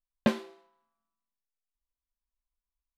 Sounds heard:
snare drum, drum, percussion, musical instrument, music